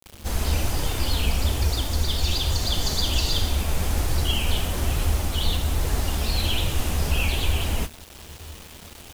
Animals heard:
Indigo Bunting, Ovenbird, Red-eyed Vireo